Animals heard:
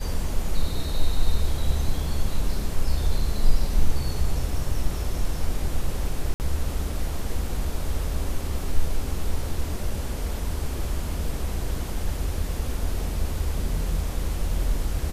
Winter Wren